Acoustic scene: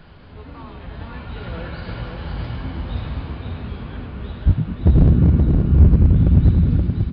residential area